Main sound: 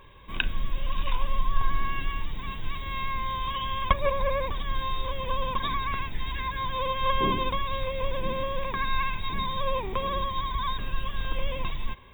mosquito